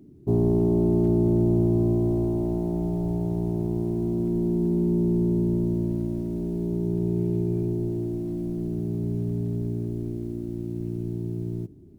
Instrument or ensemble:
grand piano